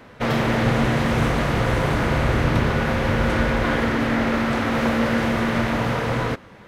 Subway Train Arriving - Pyeongchon Station, Seoul, South Korea
A binaural recording of the subway train arriving at Pyeongchon station in Seoul, South Korea. Like most stations in Seoul, it is underground and very reverberant. There is a sharp electronic bell and announcement over the loudspeaker before the train arrives.
transportation, korea, subway, binaural, seoul